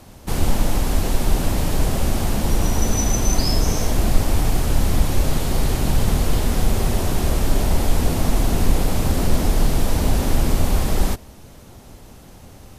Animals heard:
Black-throated Green Warbler